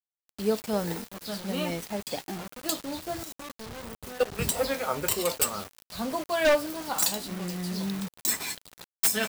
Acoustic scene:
restaurant